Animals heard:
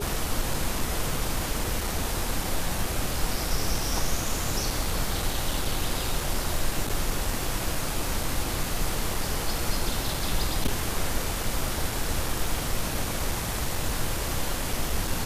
Northern Parula, Northern Waterthrush